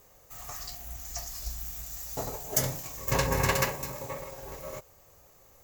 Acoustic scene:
kitchen